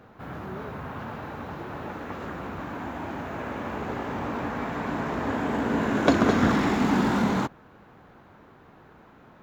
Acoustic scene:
street